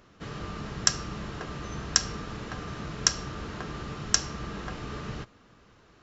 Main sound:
valve